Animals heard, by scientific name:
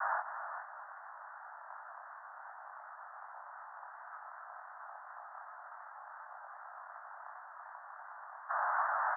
Synephippius obvius